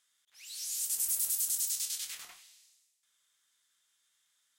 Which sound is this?
Electronic pulses sound like little bursts of air or brushing - slight phase and volume rise and fall - Generated with Sound Forge 7 FM Synth
synth, fm, electronic, pulses, effect